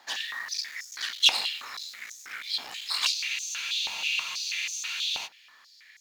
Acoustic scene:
park